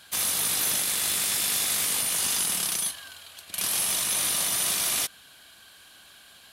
britadeira, ambiência com passaros.